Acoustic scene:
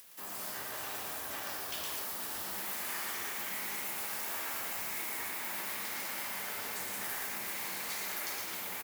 restroom